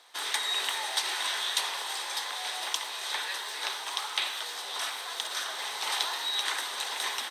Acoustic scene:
subway station